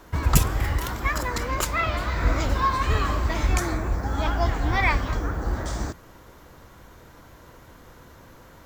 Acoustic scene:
park